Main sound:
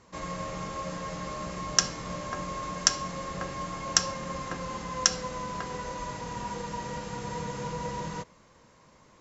valve